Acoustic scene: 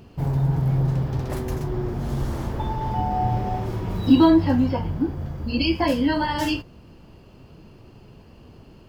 bus